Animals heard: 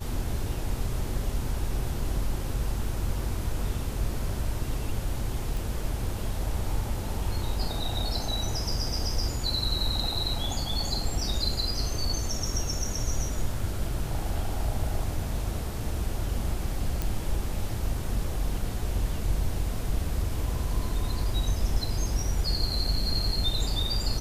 Hairy Woodpecker, Pileated Woodpecker, Winter Wren